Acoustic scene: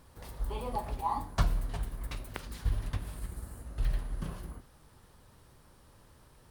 elevator